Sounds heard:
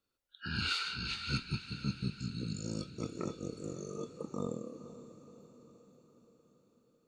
laughter, human voice